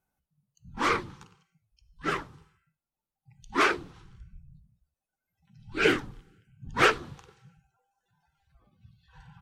Diferent rodes whooshing the air
swoosh, swosh, whoosh